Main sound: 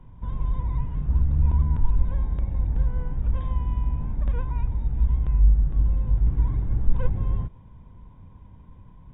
mosquito